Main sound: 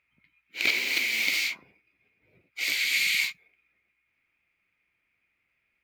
sniff